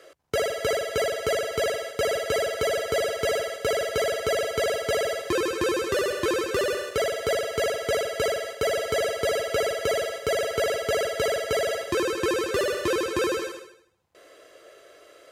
Atari 1040ste YM Arpeggio (145 bpm) to use in some track maybe?